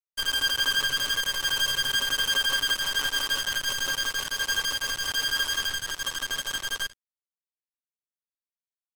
violin tremolo G5
violin, tremolo